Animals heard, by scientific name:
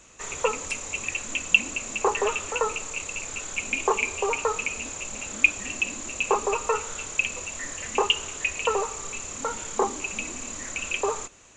Boana faber, Leptodactylus latrans, Sphaenorhynchus surdus